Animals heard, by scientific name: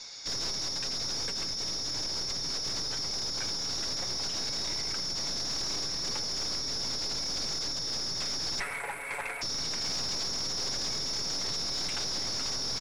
Boana albopunctata